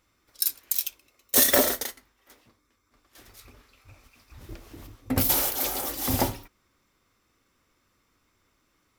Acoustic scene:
kitchen